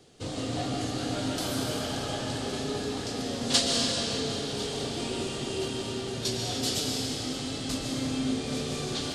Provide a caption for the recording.
washington insidefoodstand
I stuck the DS-40 in the window of a food concession stand on the National Mall in Washington DC recorded with DS-40 and edited in Wavosaur. They had $4.50 hot dogs... what a joy it is to over pay for food.
road-trip, vacation, summer, travel, washington-dc, field-recording